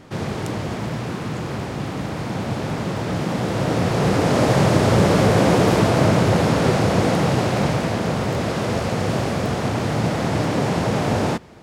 Recorded this in the garden of my Airbnb, amazed by the power of nature in Iceland
field-recording, Iceland, rain, Reykjavik, storm, weather, wind